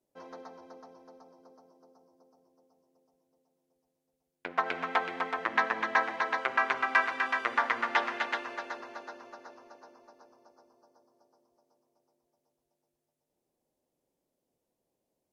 Back to 1998 120bpm
Strings, Guitar, Retro